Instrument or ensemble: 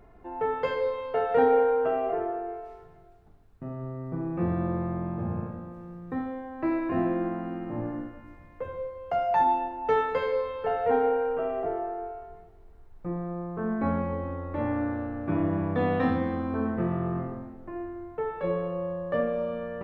solo piano